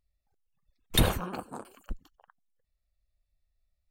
A (in my opinion) fantastic fleshy stabbing sound I made with a screwdriver jammed into mud, noises that came from my mouth, and a macheté scraped against another metal object.
gore, knife, screwdriver, stab